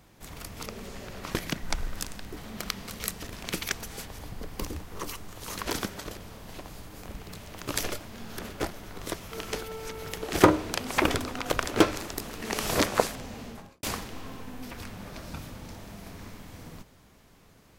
This sound was recorded inside the upf poblenou library, near to the shelf whichs holds newspapers. The recording reflects the sound that a library employee makes when it is time to throw away the old newspapers and replace them by new ones. It was recorded with an Edirol R-09 HR portable recorder.